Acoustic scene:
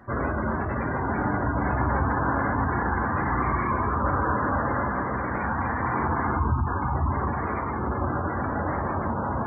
street